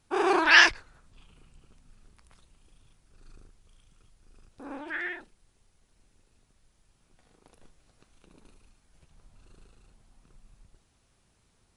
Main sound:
cat meow